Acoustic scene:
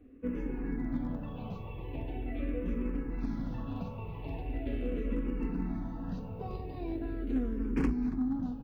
car